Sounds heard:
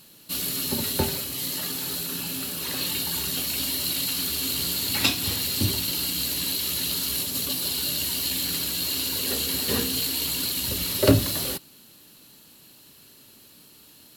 cutlery dishes, running water